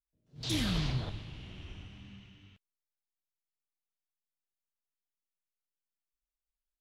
1 Audio Track
Energy-type explosion or blast sound created using microphone, 4 voice layers and multiple effects.
blast, laboratory, laser, space-war, sweep